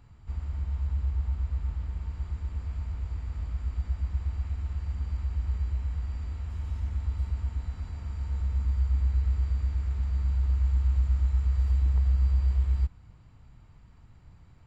2013-08-30 forward reverse train 01
At the end of a train yard, a locomotive pulls up directly in front of my location and stops for a while. Then it pulls forward with a bunch of cars attached. Then it reverses back into the yard eventually.
Recorded with a stereo pair of Sennheiser MKH 8020 mics into a modified Marantz PMD661.
bang, city, engine, field-recording, geotagged, locomotive, loud, metal, metallic, motor, noisy, oregon, portland, rail, railroad, scrape, squeak, train, transportation, urban